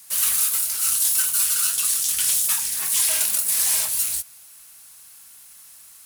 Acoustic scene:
restroom